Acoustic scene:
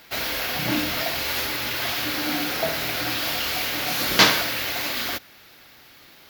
restroom